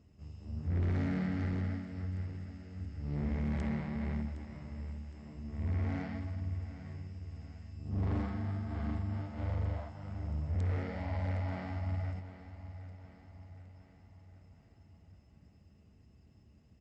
Mouth-organ1
Moth-organ is a forgotten instrument. Sad, because it's amasingly useful, and a professional (which I am not)can create many interesting variations. I play only three tones, but listen, it's a cool little thing.I used the best available: Hohner 'Rheingold'.
modulation, mouth-organ, music